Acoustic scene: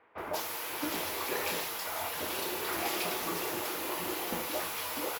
restroom